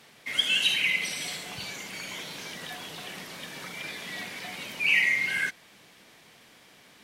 June night
Night bird trills.
birds, night